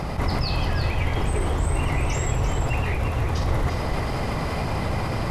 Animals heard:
Gray Catbird